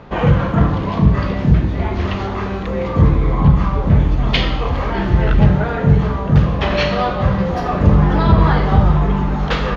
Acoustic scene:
cafe